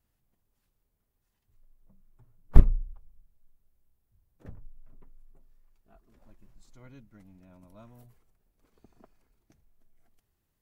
Please note to engage END FIRE in decode (the mic was pointed for on Z axis and not compensated for during record). Interior backseat POV. honda civic 2006. alternating opening and shutting doors and windows.